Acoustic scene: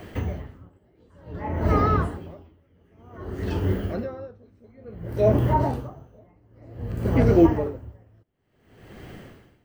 park